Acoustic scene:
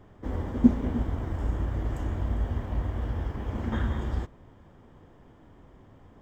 residential area